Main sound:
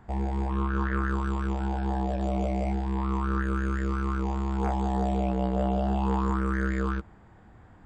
trumpet